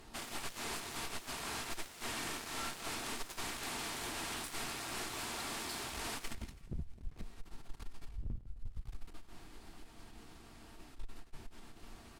Recorded a rainy day outside my house with Tascam DR-40
Tokyo, Rain, field-recording